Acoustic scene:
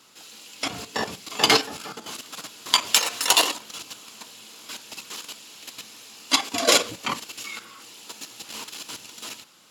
kitchen